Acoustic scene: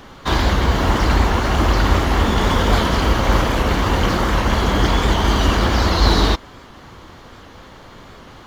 park